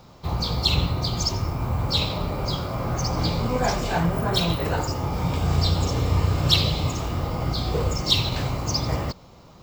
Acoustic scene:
residential area